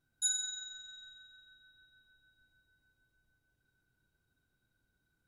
Bicycle bell recorded with an Oktava MK 012-01